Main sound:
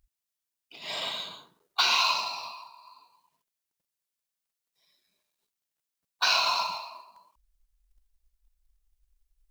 sigh